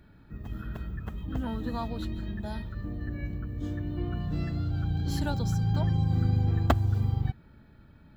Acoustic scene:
car